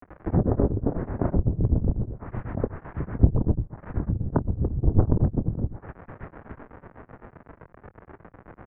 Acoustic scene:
park